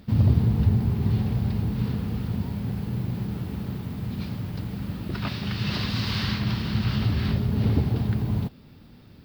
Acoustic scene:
car